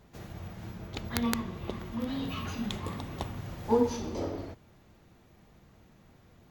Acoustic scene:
elevator